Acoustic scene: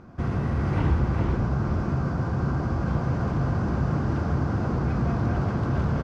subway